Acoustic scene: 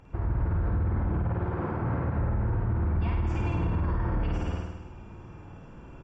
car